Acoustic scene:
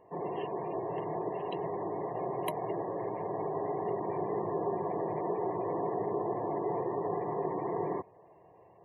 car